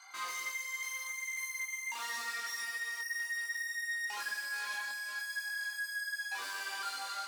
Part of the Beta loopset, a set of complementary synth loops. It is in the key of C minor, following the chord progression Cm Bb Fm G7. It is four bars long at 110bpm. It is normalized.